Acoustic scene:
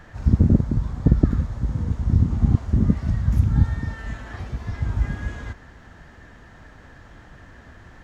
residential area